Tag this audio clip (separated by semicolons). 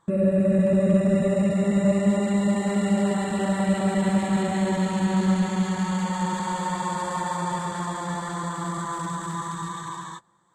Ghostly; noise